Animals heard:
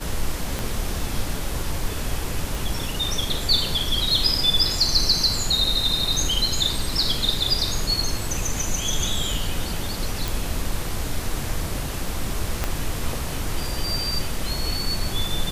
Magnolia Warbler, Olive-sided Flycatcher, White-throated Sparrow, Winter Wren